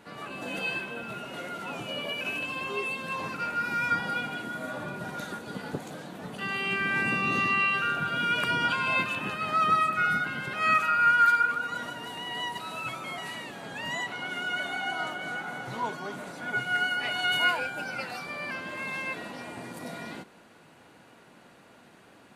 Man in small Chinatown park playing a bowed instrument.